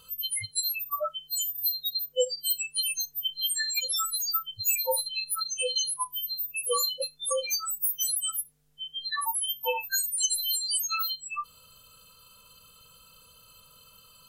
Lo-fi sparkle
I've made this sound with my broken old microphone and then edited it in Audacity.
bleep, bleeps, blip, blips, blop, computing, distorted, electronic, glitch, high-pitched, lo-fi, noise, robotic, sparkle